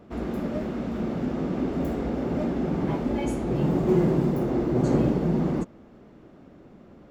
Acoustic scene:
subway